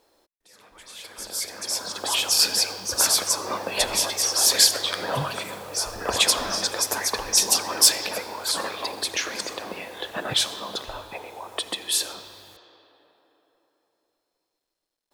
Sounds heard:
whispering, human voice